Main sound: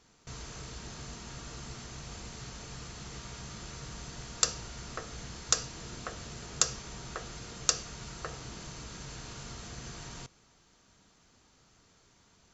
valve